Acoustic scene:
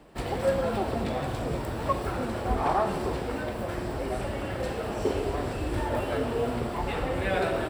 crowded indoor